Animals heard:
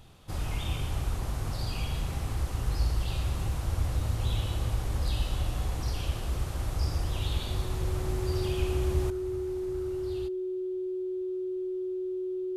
Red-eyed Vireo